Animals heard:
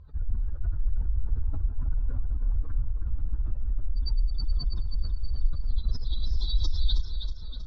Dark-eyed Junco, Ovenbird